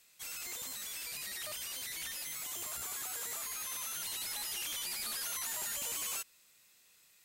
Genetic programming of sound synthesis building blocks in ScalaCollider, successively applying a parametric stereo expansion.